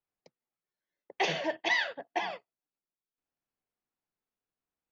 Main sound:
cough